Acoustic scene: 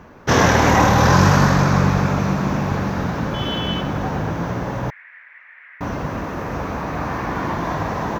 street